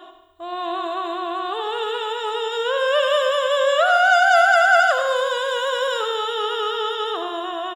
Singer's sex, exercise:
female, arpeggios